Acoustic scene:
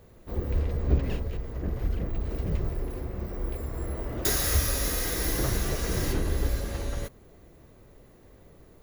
bus